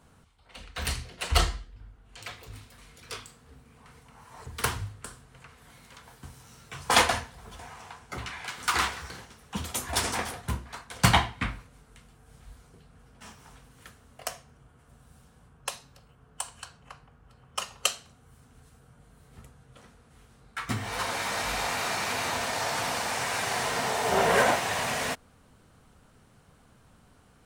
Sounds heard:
door open close, footsteps, keychain, light switch, vacuum cleaner